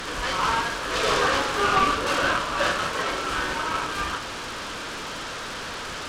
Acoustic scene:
cafe